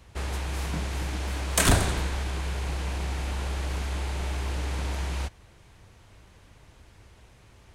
110807-factory hall
07.08.2100: eighth day of the ethnographic research about truck drivers culture. Oure in Denmark, fruit-processing plant, loading hall with two loading rap. Loading redcurrant. Sound of tractorlift, forklift looking like chariot, conversation between truck drivers.
forklift, hall, squealing, denmark, voices, truck, ambience, buzzing, field-reording, people, conversation, engine, oure, noise, drone